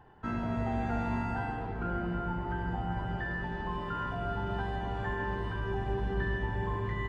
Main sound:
violin